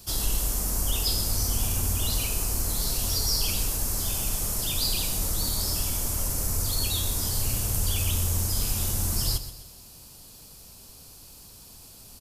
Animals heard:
Red-eyed Vireo